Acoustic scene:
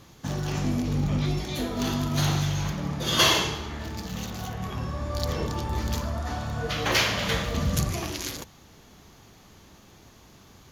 cafe